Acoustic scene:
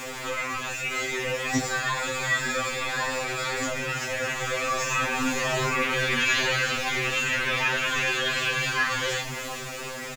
crowded indoor